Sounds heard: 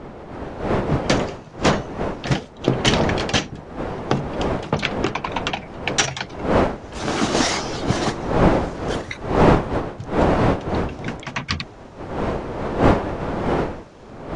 footsteps, wardrobe drawer open close